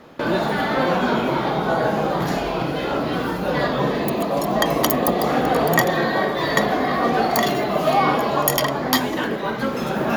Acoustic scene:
restaurant